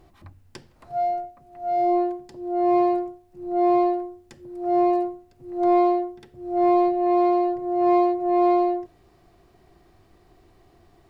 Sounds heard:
organ, keyboard (musical), musical instrument, music